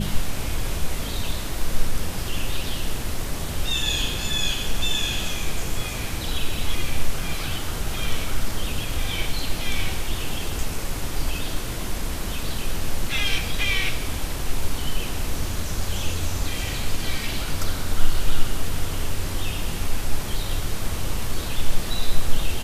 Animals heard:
Blackburnian Warbler, Blue Jay, Red-eyed Vireo